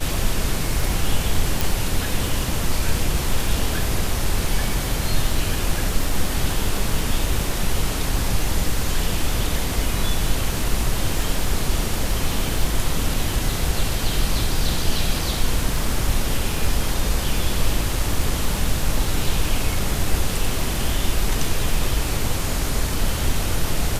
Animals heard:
Ovenbird, Red-eyed Vireo